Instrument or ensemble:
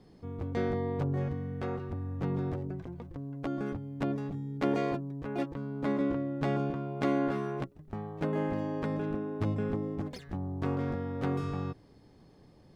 acoustic guitar